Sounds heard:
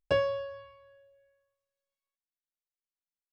piano, keyboard (musical), musical instrument, music